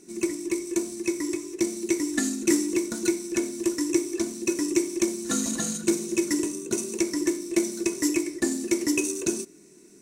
Playing an african kalimba, or mbira from Tanzania by picking pieces of steal stripes, fixed on a wooden box. Vivanco EM34 Marantz PMD 671.
mbira, kalimba, percussion, rhythm, africa